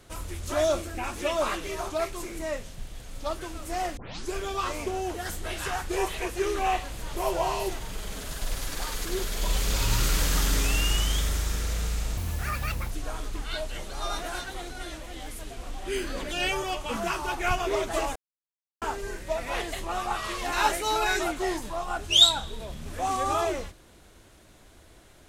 20150620 Bratislava protest 02
nazi skinheads in action 02, protest against islamisation of europe, bratislava-slovakia, main trainstation 20150620
screaming, skinheads